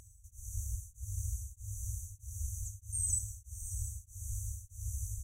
Birds and wind
Wind and birds singing, some cars and people passing by in the distance.